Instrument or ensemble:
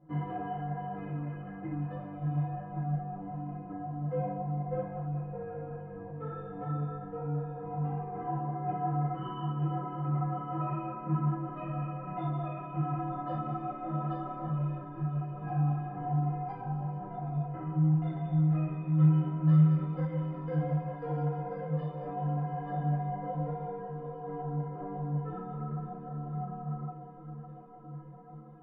solo piano